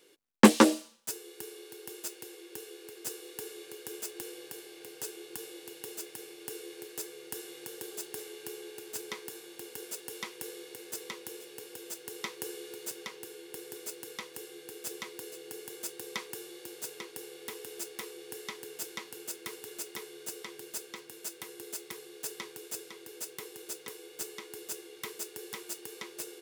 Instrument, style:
drum kit, afrocuban